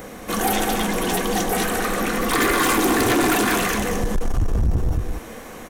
Content warning
this is a short clip of me peeing